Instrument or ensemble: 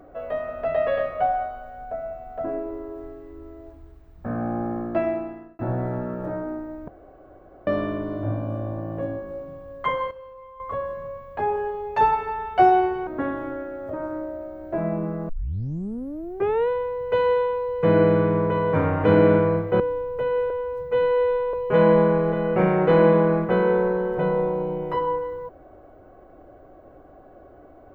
solo piano